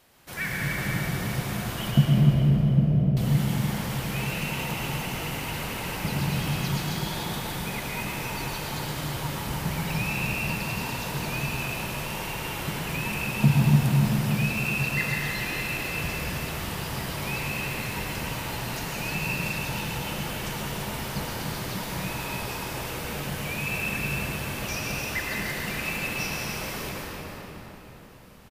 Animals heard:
Blue-naped Mousebird